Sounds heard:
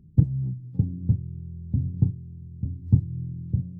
bass guitar, guitar, plucked string instrument, musical instrument, music